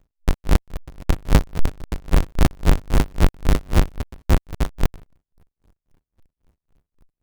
alien broadcast noise